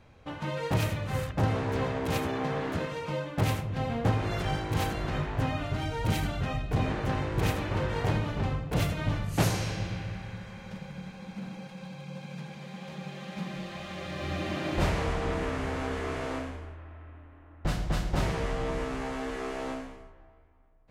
An epic orchestral cue suitable for a film / video game trailer or an intense scene. If you're going for the modern Hollywood sound, look no further.
Interwoven, pulsing strings, epic storm drum percussion, and all the brass BWAAAH you could ever need.
90bpm